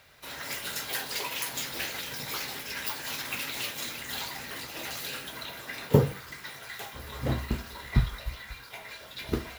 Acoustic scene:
restroom